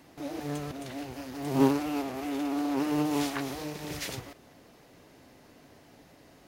Buzzing sound of a bumblebee (Bombus terrestris). Recorded with mobile phone.
insect, wings, bee, buzzing, bumble, buzz, wasp, bumblebee, flying, nature